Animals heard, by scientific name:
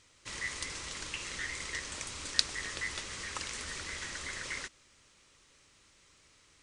Boana bischoffi